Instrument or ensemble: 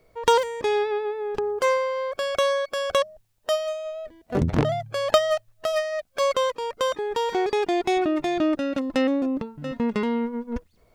acoustic guitar